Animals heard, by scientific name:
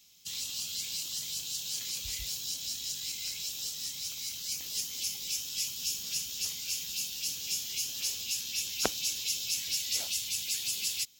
Cryptotympana takasagona